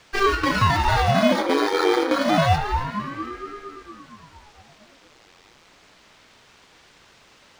Riff 7 170BPM
short synth riff loop for use in hardcore dance music styles such as happy hardcore and uk hardcore